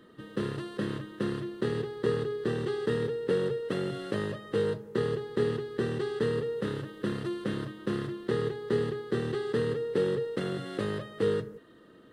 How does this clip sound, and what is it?
A music loop in the settings of a keyboard.
music, loop, electronic